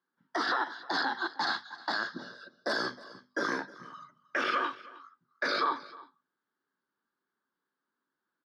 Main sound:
cough